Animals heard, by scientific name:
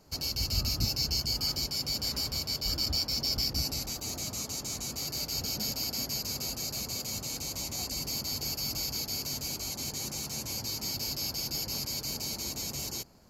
Cicada orni